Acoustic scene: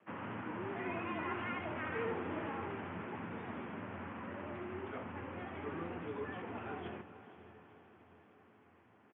park